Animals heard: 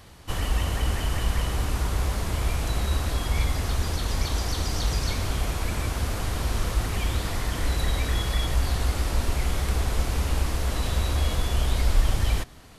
Black-capped Chickadee, Northern Cardinal, Ovenbird